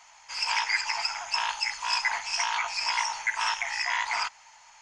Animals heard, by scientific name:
Dendropsophus minutus, Dendropsophus nanus, Physalaemus nattereri, Pithecopus azureus, Scinax fuscovarius